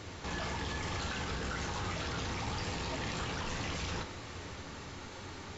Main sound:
pump